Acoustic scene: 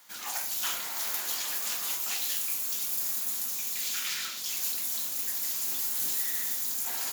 restroom